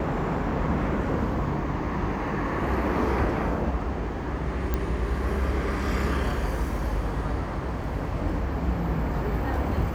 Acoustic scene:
street